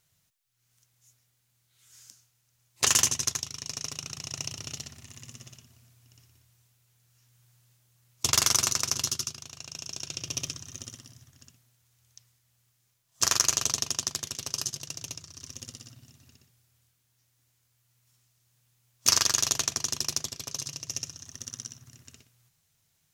door stopper twang
Recording of repeatedly flicking a metal spring door stopper attached to a wall.